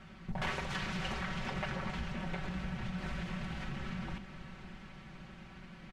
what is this
Moving a boulder
A LARGE boulder being moved inside a mine.
and
TY all for helping me to make the perfect sound.